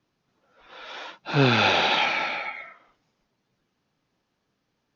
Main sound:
sigh